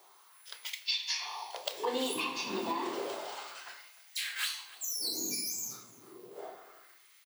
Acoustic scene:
elevator